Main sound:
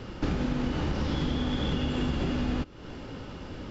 slide rail